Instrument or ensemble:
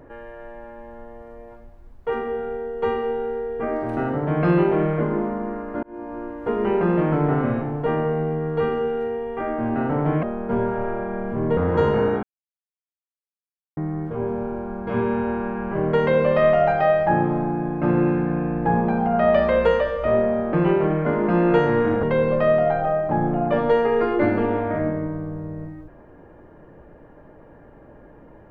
solo piano